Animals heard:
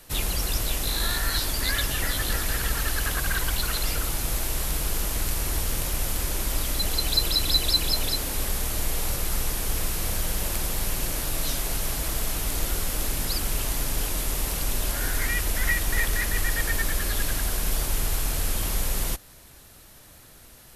Erckel's Francolin, Eurasian Skylark, Hawaii Amakihi